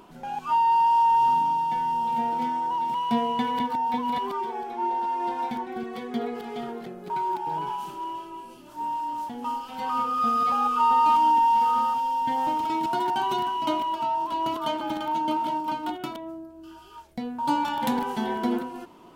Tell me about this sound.
oud and ney sound
ney, trke, loop, arab, sound, song, oud, sample, oriental